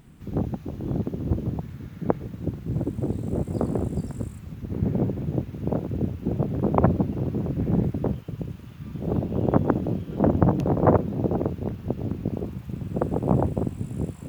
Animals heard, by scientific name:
Tettigonia cantans